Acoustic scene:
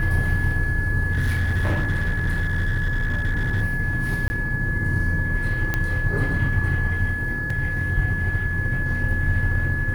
elevator